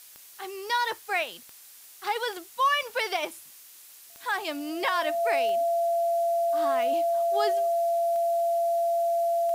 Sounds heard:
yell, shout, human voice